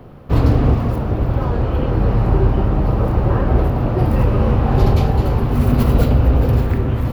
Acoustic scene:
bus